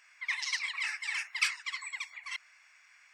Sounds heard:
bird, wild animals, animal